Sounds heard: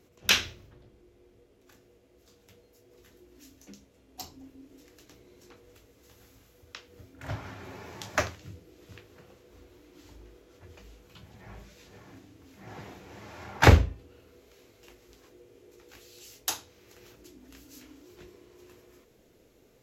footsteps, light switch, wardrobe drawer open close